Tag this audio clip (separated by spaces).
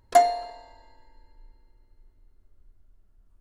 digisample keyboard sample studio toy toypiano